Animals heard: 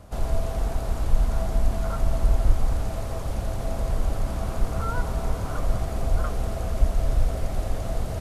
Canada Goose